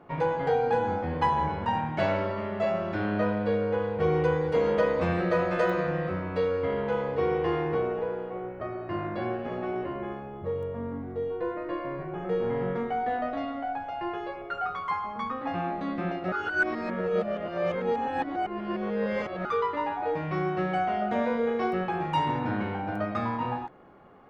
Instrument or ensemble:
solo piano